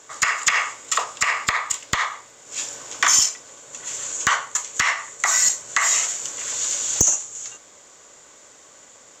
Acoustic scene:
kitchen